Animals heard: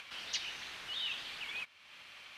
Red-eyed Vireo, Scarlet Tanager, Unknown